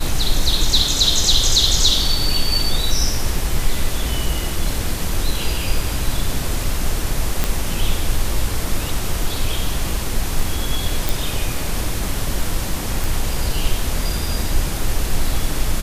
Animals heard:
Black-throated Green Warbler, Hermit Thrush, Ovenbird, Red-eyed Vireo